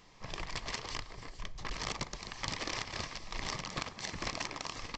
paperbag crumbling
from a McDonalds bag
bag, brumbling, crumble, crushing, paper, paper-bag